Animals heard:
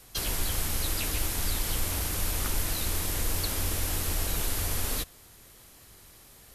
Eurasian Skylark